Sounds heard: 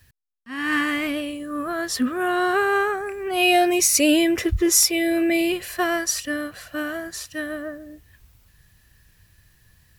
female singing, human voice, singing